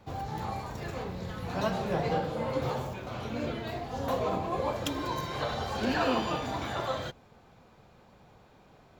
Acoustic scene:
restaurant